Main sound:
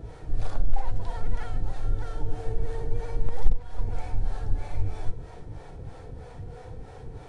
mosquito